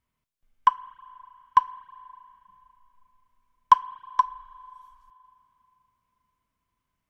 African Claves
Part of a pack of assorted world percussion sounds, for use in sampling or perhaps sound design punctuations for an animation
hits, percussion, world